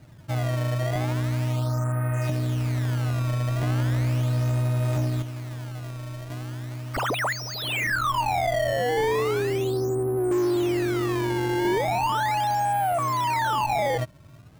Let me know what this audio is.
annoying cwejman sounds
An edited collection of clips from a session on my Cwejman S1 modular analogue synth.
analogue, modular, cwejman, analog, lfo, synth, insane, pulsing, bass, crazy